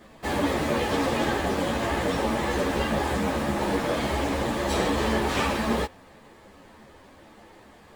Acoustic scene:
restaurant